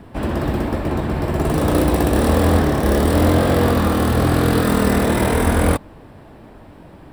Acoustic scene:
residential area